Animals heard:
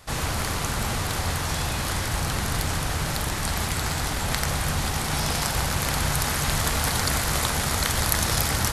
Gray Catbird